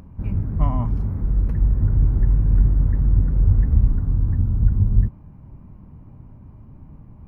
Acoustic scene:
car